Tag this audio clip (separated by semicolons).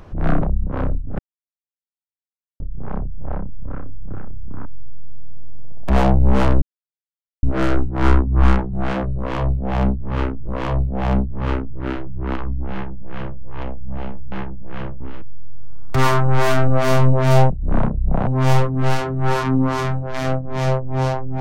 bass; synth; lazerbass